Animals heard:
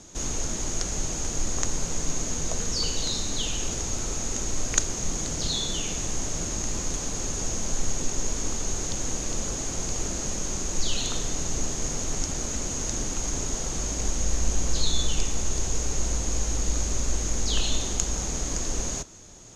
Blue-headed Vireo